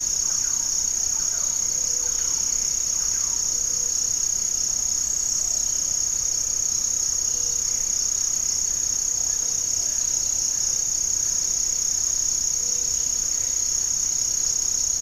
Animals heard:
Gray-fronted Dove, Great Antshrike, Thrush-like Wren, unidentified bird